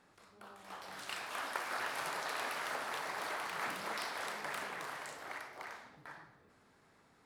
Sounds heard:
applause, human group actions